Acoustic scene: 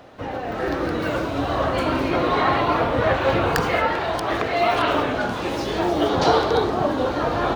subway station